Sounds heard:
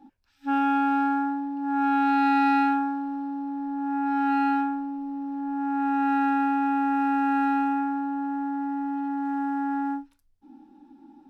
wind instrument and woodwind instrument, musical instrument, music